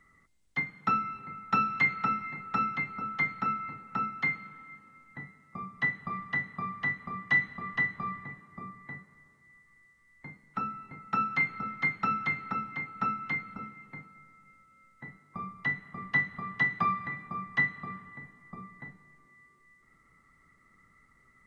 A sad piano song that can be used for various purposes. Created with a synthesizer.
Like it?
movie, cinematic, piano, outro, intro